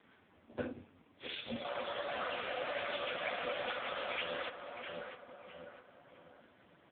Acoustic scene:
restroom